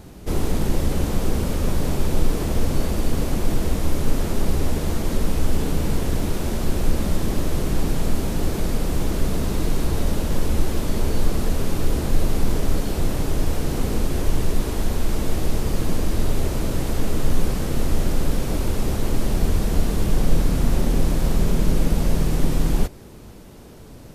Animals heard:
Black-throated Green Warbler